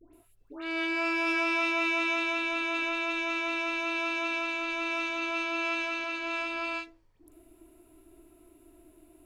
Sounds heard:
bowed string instrument, musical instrument, music